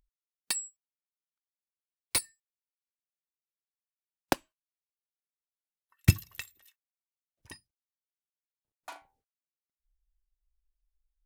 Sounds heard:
hammer, tools